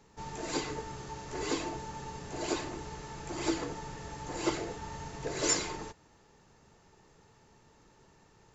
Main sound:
slide rail